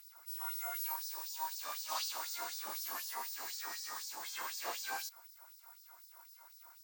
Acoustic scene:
elevator